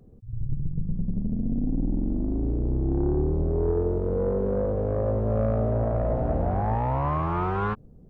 A heavily processed effect to resemble a spaceship jumping to warp speed or a laser-firing, whatever you need it for. Have fun :)
interstellar, space, light-speed, warp, laser, light, travel, ship, spaceship, speed, sci-fi